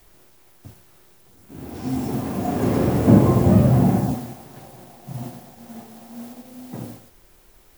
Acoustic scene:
elevator